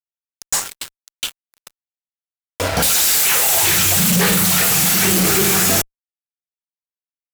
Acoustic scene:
restroom